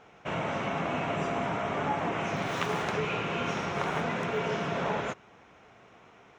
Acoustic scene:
subway